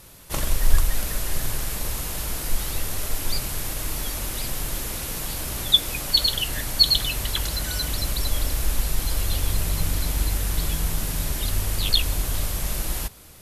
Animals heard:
Eurasian Skylark, Hawaii Amakihi